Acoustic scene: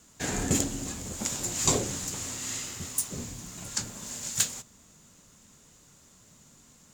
elevator